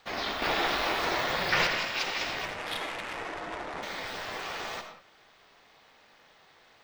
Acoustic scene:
park